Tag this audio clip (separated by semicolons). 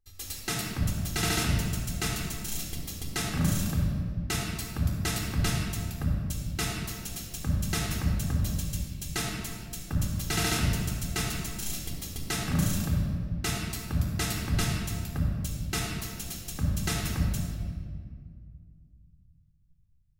cut; hiphop; stuff